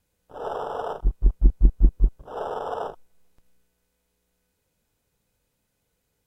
A weird, almost organic machine noise.
machine, mechanical, organic, weird